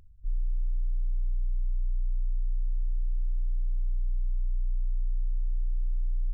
30hz sine wave
over 2 minutes of pure 30hz sine pattern for you LFE addicts out there
30, hz, sine, wave, LFE, 30hz